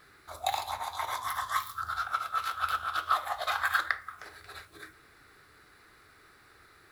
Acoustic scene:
restroom